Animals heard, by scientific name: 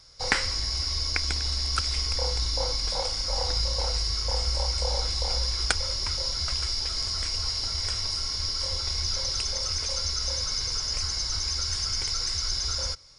Boana lundii